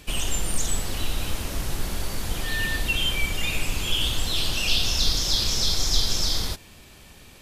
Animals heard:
Blackburnian Warbler, Hermit Thrush, Ovenbird, Red-eyed Vireo, Scarlet Tanager